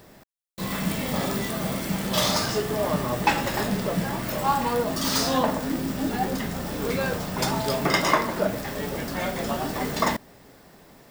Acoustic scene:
restaurant